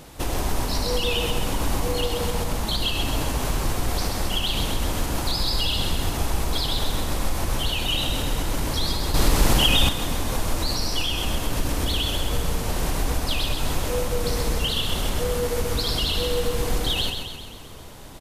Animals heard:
Mourning Dove, Red-eyed Vireo, Yellow-rumped Warbler